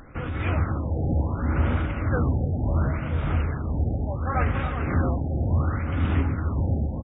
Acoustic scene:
bus